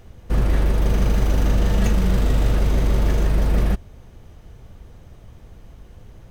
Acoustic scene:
bus